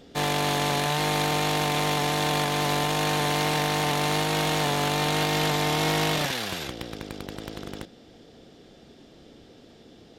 Sounds of a gasoline-powered hedge trimmer I recorded for a short film. I used the first take, so here is the second.
Start, idle, run, idle, run, idle, run while cutting, shut off.